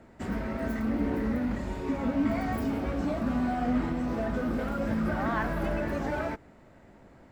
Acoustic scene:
street